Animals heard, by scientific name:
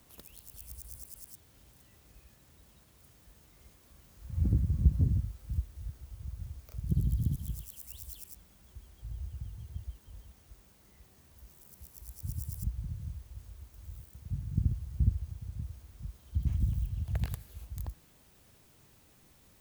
Pseudochorthippus parallelus